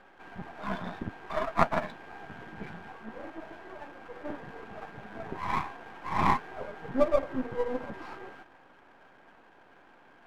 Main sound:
throat clearing